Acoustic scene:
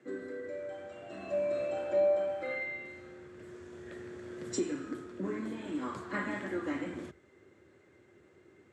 subway station